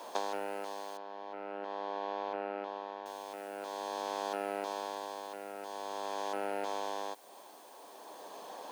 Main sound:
beep or bleep